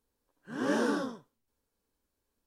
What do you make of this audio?
A crowd is scared or terrified of a situation.